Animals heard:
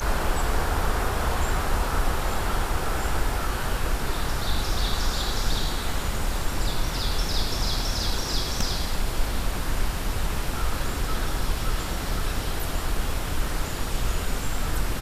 Blackburnian Warbler, Ovenbird, Unknown